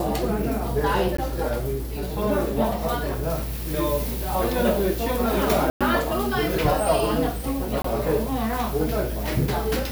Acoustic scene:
crowded indoor